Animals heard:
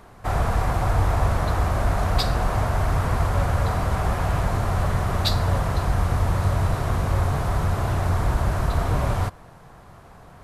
Red-winged Blackbird